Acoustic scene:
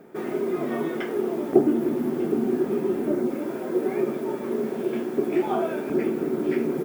park